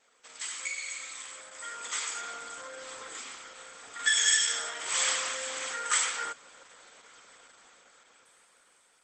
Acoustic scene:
cafe